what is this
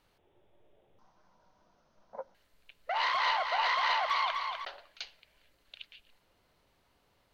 Flowers Like to Scream 06
vocal, not-art, screaming, stupid, psycho, very-embarrassing-recordings, noise, yelling